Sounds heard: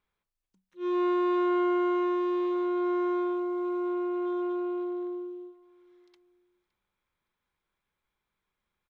wind instrument and woodwind instrument, musical instrument, music